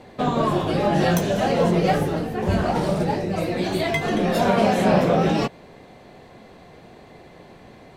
Murmullo - restaurante | Murmur - restaurant
publico, place, murmur, people, publicspaces, murmullo, peopleeating, public, eating